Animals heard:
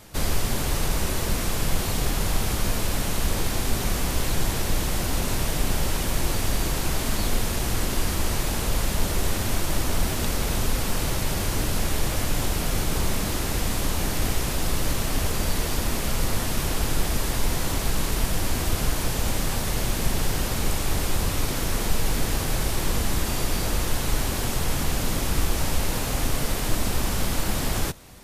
Black-throated Green Warbler